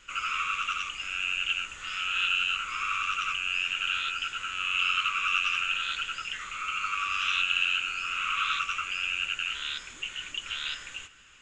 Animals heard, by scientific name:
Dendropsophus nahdereri, Leptodactylus latrans, Scinax perereca, Sphaenorhynchus surdus